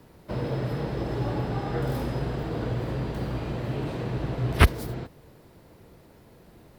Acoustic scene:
subway station